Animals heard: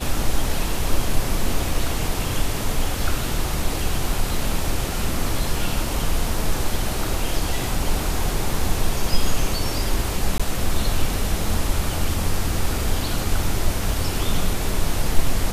Brown Creeper, Red-eyed Vireo